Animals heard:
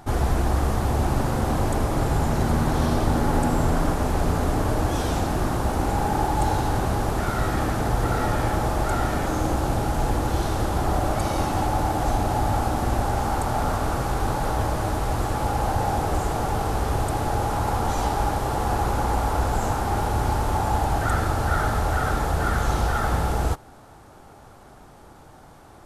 American Crow